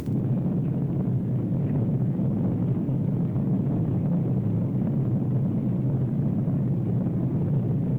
Take off
Plane taking off